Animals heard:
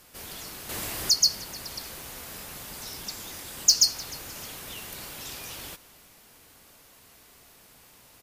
Mariqua Sunbird